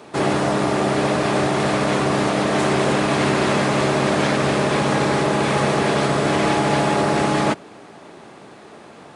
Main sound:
bus